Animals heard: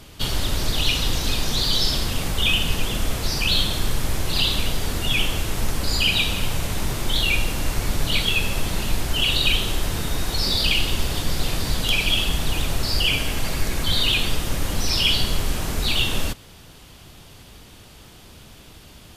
Ovenbird, Red-eyed Vireo, White-throated Sparrow